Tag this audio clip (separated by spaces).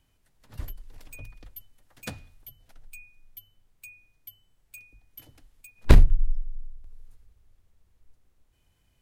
car door elantra foley h1 opening zoom